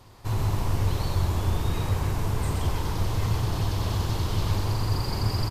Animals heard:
Chipping Sparrow, Eastern Wood pewee, Pine Warbler, Red-breasted Nuthatch, Unknown